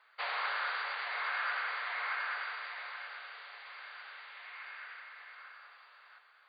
digifishmusic Eastern Whipbird 4X Slower channelshots-rwrk
remix of "Eastern Whipbird 4X Slower" added by digifishmusic.
accelerate, edit, stereo fx, delay, filter, reverb